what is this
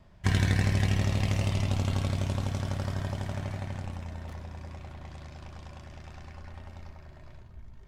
Chevrolet Caprice (motor at different speeds & driving away)
Chevrolet Caprice from a few meters away, then changed levels, went closer. Engine accellerates, then accellerates again and drives away.
Recorded for a teaser of a music video for a simple overlay.
Comment me the links when you use this, I'm excited to know!
I used this sound in those two commissioned clips:
auto, caprice, car, chevrolet, drive, driving, engine, motor, muscle, pipe, revving, roar, straight, v8